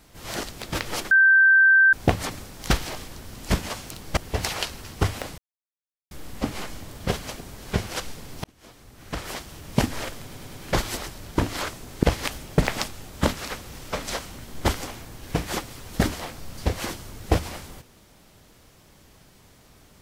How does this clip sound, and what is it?
carpet 14a lightshoes walk
Walking on carpet: light shoes. Recorded with a ZOOM H2 in a basement of a house, normalized with Audacity.